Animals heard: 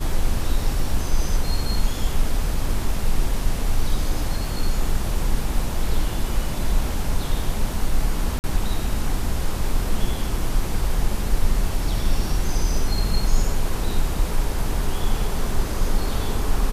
Black-throated Green Warbler, Red-eyed Vireo